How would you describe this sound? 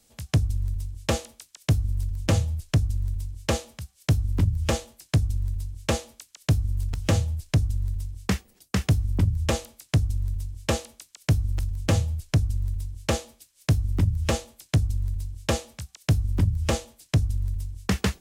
idm or downtempo drumloop with fills created by me, Number at end indicates tempo
drumloop, downtempo, loop, beat, drum, idm